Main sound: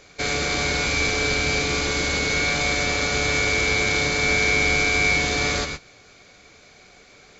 pump